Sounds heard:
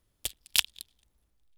crack, crushing